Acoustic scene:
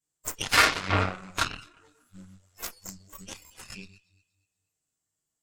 restroom